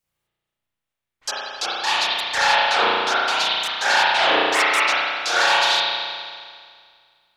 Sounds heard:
scratching (performance technique), musical instrument, music